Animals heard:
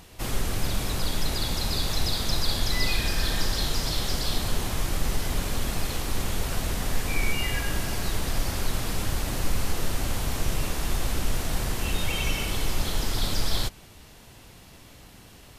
Ovenbird, Wood Thrush